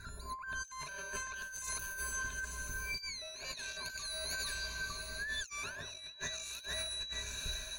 QUILTY - Bonechillin' Pads 008
I forgot about these samples, and they were just sitting in the FTP until one day I found them. I erased the hard copies long ago, so I can't describe them... I suppose, as their titles say, they are pads.